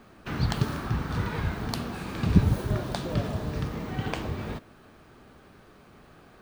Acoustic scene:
residential area